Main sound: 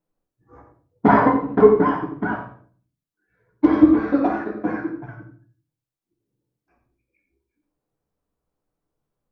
cough